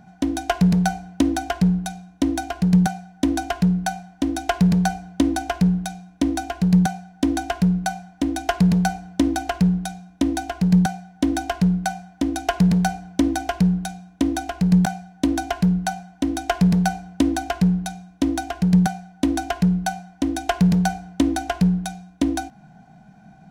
Song4 PERCS Fa 4:4 120bpms
blues, rythm, Fa, Percussion, beat, bpm, Chord, loop, HearHear, 120